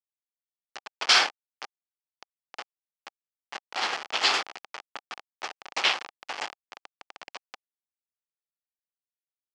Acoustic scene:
restroom